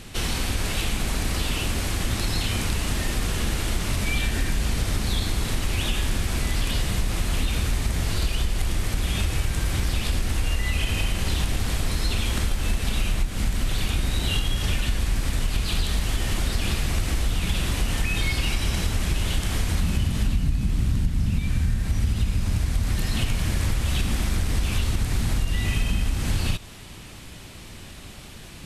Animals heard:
Red-eyed Vireo, Wood Thrush